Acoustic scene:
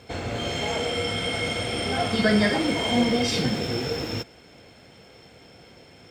subway